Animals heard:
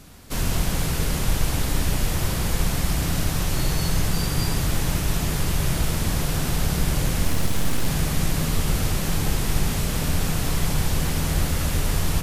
Black-throated Green Warbler